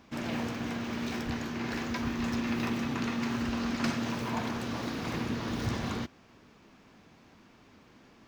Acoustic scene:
residential area